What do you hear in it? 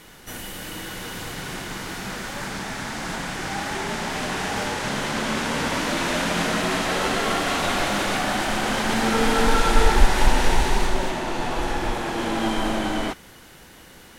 Andén Metro DF México
Paso de tren en andenes del metro Cd de méxico
de, Metro, train, station, Mexico, Cd, Anden, platform